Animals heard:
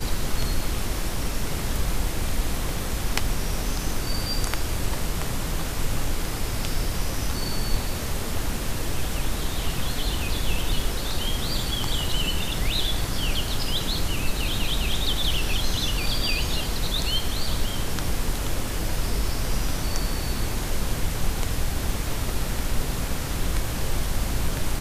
Black-throated Green Warbler, Purple Finch, Winter Wren